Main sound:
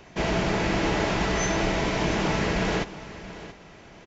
fan